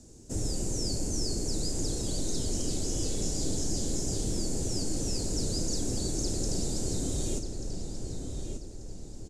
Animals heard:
Louisiana Waterthrush, Ovenbird, Veery